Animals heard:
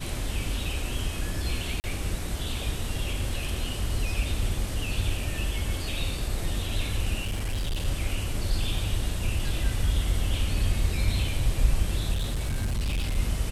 Red-eyed Vireo, Scarlet Tanager, Wood Thrush